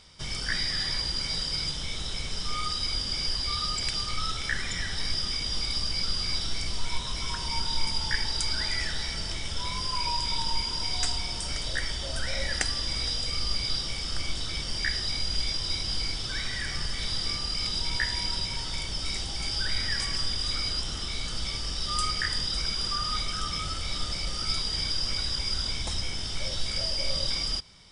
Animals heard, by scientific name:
Leptodactylus podicipinus, Pithecopus azureus